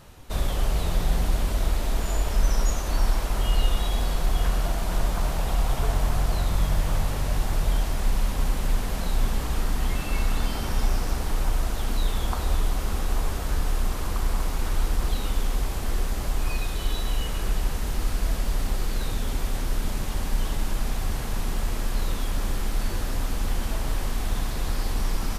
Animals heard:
Blue-headed Vireo, Brown Creeper, Hermit Thrush, Northern Parula, Red-winged Blackbird